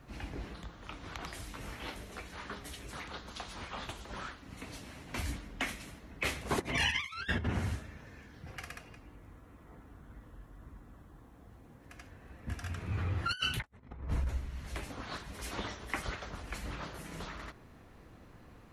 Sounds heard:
door open close, footsteps